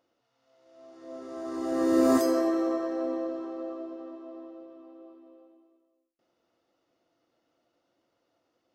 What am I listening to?
Corporate Rise-and-Hit 01
Corporate Rise-and-Hit logo sound.
corporate, logo, rise-and-hit